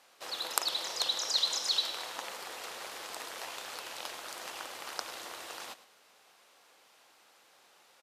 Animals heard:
Ovenbird